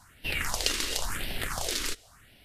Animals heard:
Veery, White-breasted Nuthatch